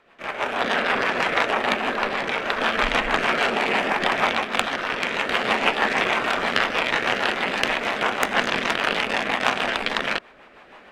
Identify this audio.
Lots of marbles.